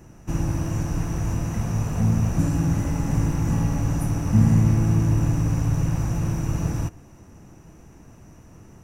A soundscape from my debut album, "Summer Crickets..." takes several field recordings of rural summer ambiance and mixes them with my own acoustic guitar strumming. I also mixed in some AM radio vocal snippets, resulting in a unique ambient piece that relaxes and unsettles simultaneously.